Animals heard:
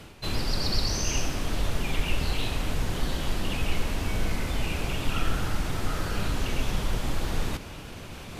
American Crow, Black-throated Blue Warbler, Red-eyed Vireo, Wood Thrush